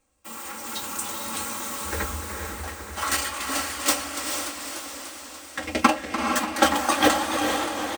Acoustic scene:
kitchen